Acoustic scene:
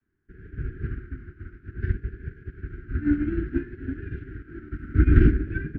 subway